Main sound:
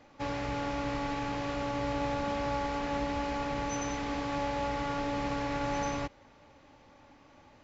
fan